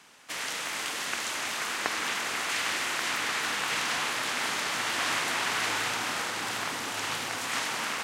longish record of a hard rainfall as heard from my balcony. A couple cars pass along the street splashing in the puddles Sennheiser ME66+ AKG CK94 in M-S stereo / lluvia desde mi balcón, dos coches pasan chapoteando en los abundantes charcos